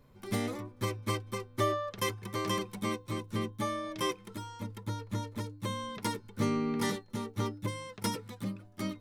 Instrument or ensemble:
acoustic guitar